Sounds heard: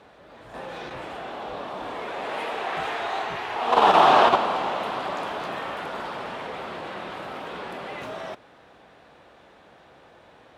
cheering, human group actions